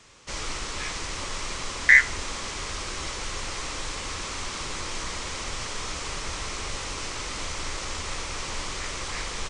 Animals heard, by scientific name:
Boana bischoffi